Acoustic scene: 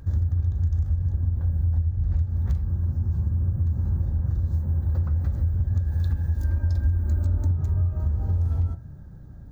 car